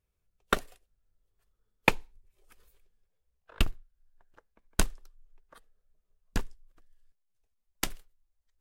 Made some sound effects with a cardboard box! There's some hits, some taps, scissor snips, and more.